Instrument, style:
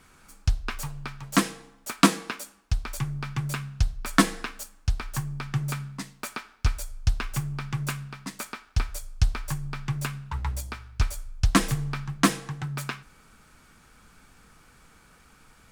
drum kit, afrocuban